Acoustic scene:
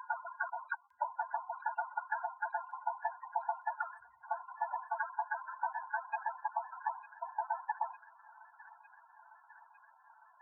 kitchen